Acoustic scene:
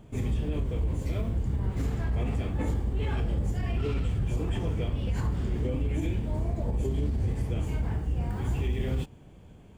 crowded indoor